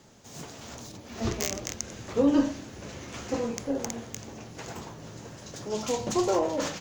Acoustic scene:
elevator